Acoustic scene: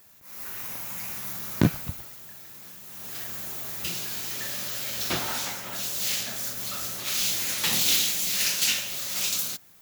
restroom